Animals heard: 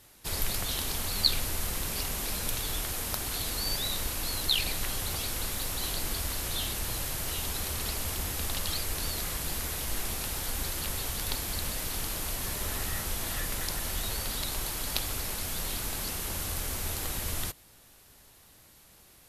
Erckel's Francolin, Eurasian Skylark, Hawaii Amakihi